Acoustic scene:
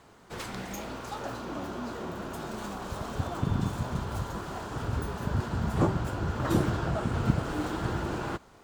subway